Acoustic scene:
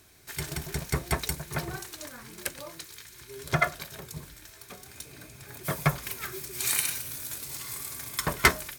kitchen